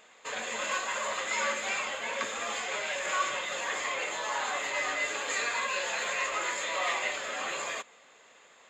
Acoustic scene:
crowded indoor